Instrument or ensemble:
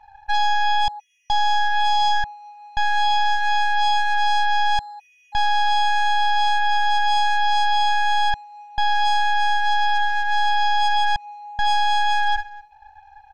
baroque alto recorder